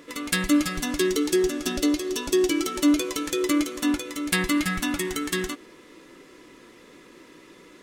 I'm so plucked
Sampled plucked instruments combined in my music software for a song I was writing.